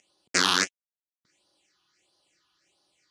Wrong Ball
space, game, Alien